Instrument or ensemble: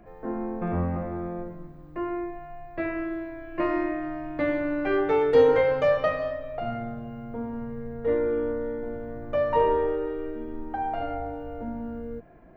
solo piano